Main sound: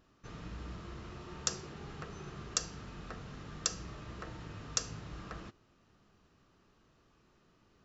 valve